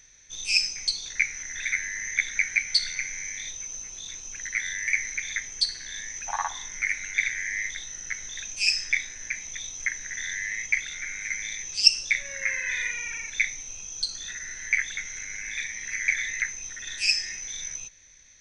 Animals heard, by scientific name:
Dendropsophus minutus, Dendropsophus nanus, Leptodactylus podicipinus, Phyllomedusa sauvagii, Physalaemus albonotatus, Pithecopus azureus